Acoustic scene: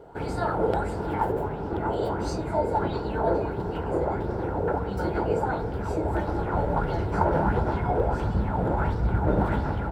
subway